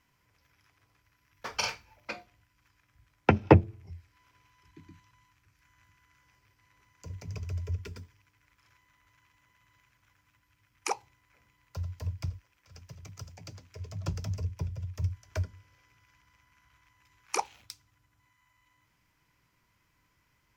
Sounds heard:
cutlery dishes, keyboard typing, phone ringing